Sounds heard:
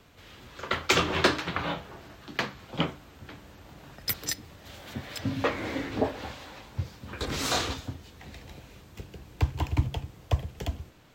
keyboard typing, keychain, window open close